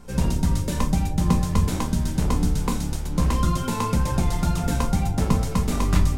short loops 31 01 2015 c 5
game, short, music, tune